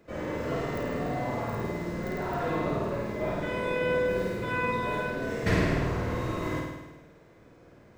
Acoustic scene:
subway station